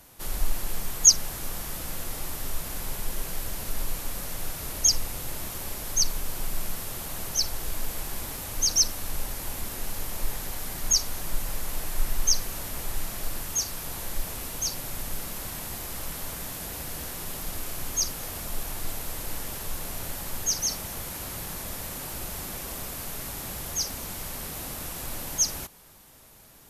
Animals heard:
American Pipit